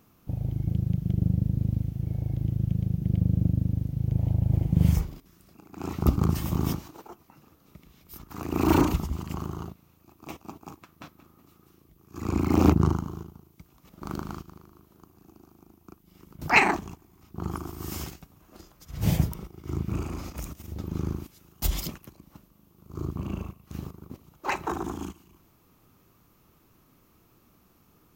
This is Penny, a 7 year old female black and white cat who was being very affectionate. Recorded her in the bathroom purring and rubbing on the mic. 50 second in, I put the mic up to her chest while purring. Then at 1 and a half mins, I recorded her drinking water out of the sink.
Hopefully someone finds good use for her sounds. I can always get more, and her brother as well.
Mew, drinking, Cat, Meow, Purrrr, Puring, animal, water, Kitty